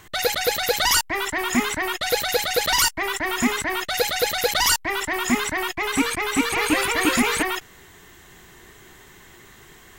A Clever Cartoon Sound.
strings, cartoon